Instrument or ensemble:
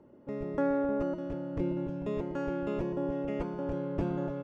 acoustic guitar